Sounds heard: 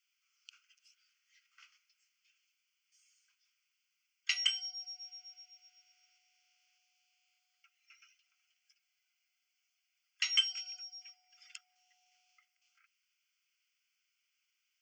bell ringing, footsteps